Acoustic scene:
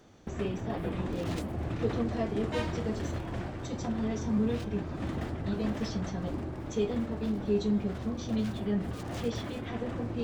bus